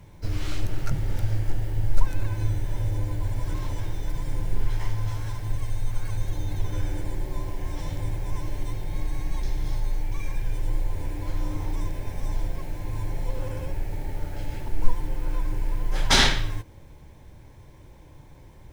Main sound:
mosquito